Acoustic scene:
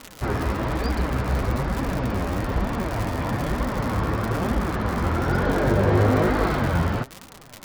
street